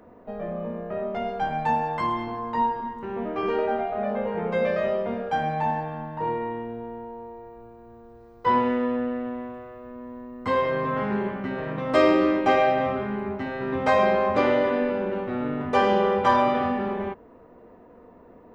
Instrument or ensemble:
solo piano